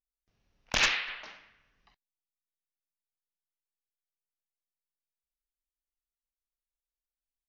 Sounds like two rocks hitting each other hard. Sounds kinda like an explosion too
rock, bang, explode, rocks, hit, smack, explosion